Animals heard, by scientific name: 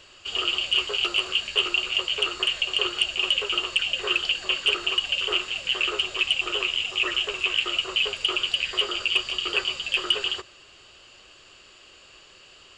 Boana bischoffi, Boana faber, Elachistocleis bicolor, Physalaemus cuvieri, Scinax perereca, Sphaenorhynchus surdus